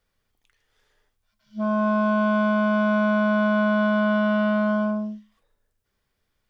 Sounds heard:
wind instrument and woodwind instrument, musical instrument, music